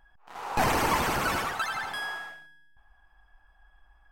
Goal SFX
A sound effect made to convey when a goal was scored in a video game.
SFX, Video-Game, 8-bit